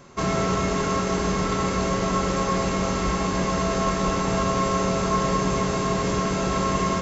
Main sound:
pump